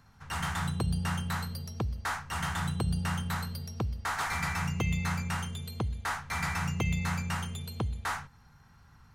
Different game loop for level 5 'ภูเขาไฟหิมะ' Hỏa Tuyết Sơn of game Đôn Hổ (I not like first loop). Create use Garageband and World Music Jam Pak. 2021.01.24 11:14
Combine with part 2 for complete loop for RGP game: